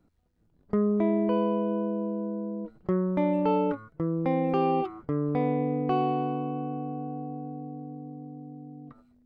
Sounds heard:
guitar, plucked string instrument, musical instrument, music